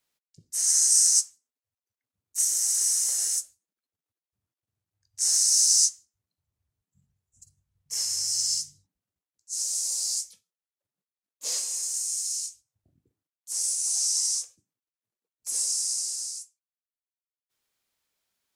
spray, action, spraycan